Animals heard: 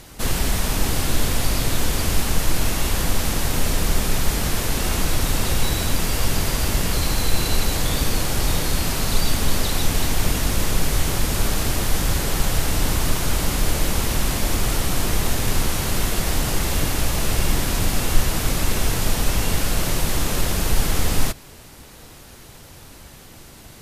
Common Yellowthroat, Red Crossbill, Red-breasted Nuthatch, Winter Wren